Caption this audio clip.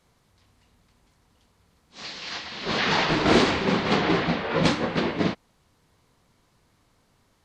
memorial crash rainbuildup
Memorial Day weekend rain and thunderstorm recordings made with DS-40 and edited in Wavosaur. An impressive thunder clap gets this gradual build up rain going while neighbors scramble to get inside.